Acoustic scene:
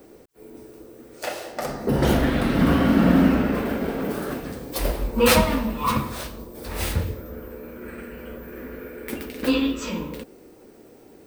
elevator